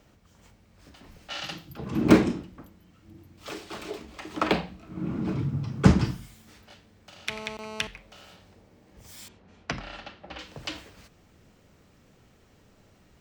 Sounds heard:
keyboard typing, wardrobe drawer open close